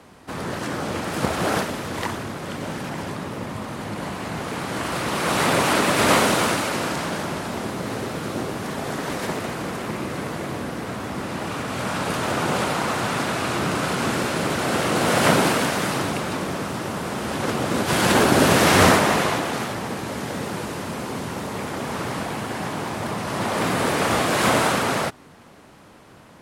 Gentle Waves on the beach at Haleiwa Alii Beach State Park. Protected area so relatively small waves
H5 with foam windscreen surrounded by a dead cat.
Field, Hawaii, Water, Waves